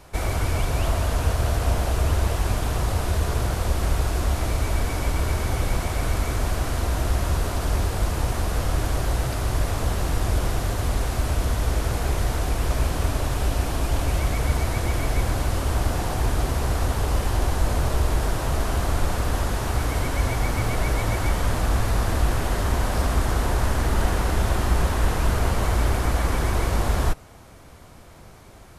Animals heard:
Northern Cardinal, White-breasted Nuthatch